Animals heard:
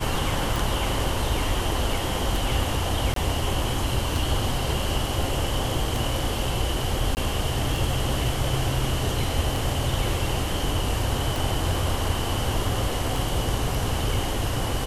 Northern Cardinal